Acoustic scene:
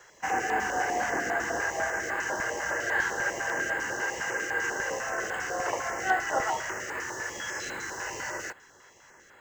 subway